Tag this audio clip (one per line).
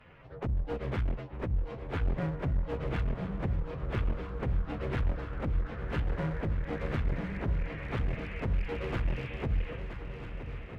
cool
music
beat
disco
retro